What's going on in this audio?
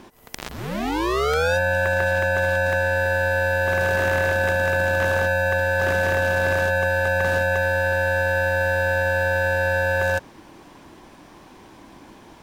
PGJ TelPickupCoil Recording Raw.07 Exterior Hard Drive
In the spirit of the jam, as a thank you for the chance to be a part of such an awesome event and to meet new incredibly talented people, I decided to give away for free some samples of recording I did of electric current and some final SFX that were used in the game. I hope you find these useful!
This is raw sample of an exterior hard drive switching on and off I recorded with a telephone pickup coil, during the Prometheus Game Jam of 2017 in the town of Lavrio. This was heavily processed for our game "Breach" for various SFX.
drive, electric-current, electricity, hard, hum, noise, shut-down, start-up, telephone-pickup-coil